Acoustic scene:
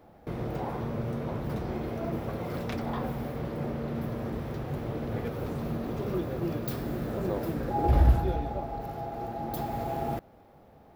subway